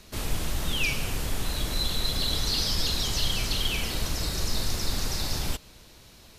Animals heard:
Black-throated Blue Warbler, Chestnut-sided Warbler, Ovenbird, Red-eyed Vireo, Veery